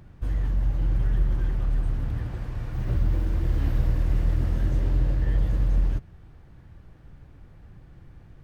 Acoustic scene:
bus